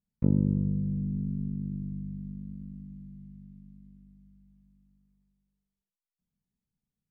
First octave note.
guitar, multisample